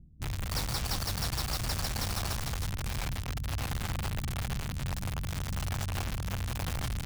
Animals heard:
Song Sparrow, Swamp Sparrow